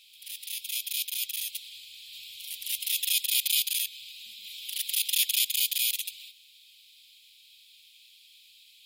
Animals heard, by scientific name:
Henicopsaltria eydouxii